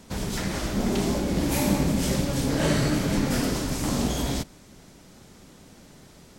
crowd int medium gallery steps echo wash murmur from above2 no babies Montreal, Canada
Canada, murmur, crowd, int, wash, medium, echo, steps, gallery, Montreal